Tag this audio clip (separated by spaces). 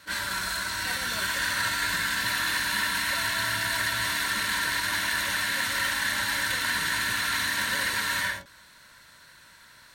WINDOW INSTITUTE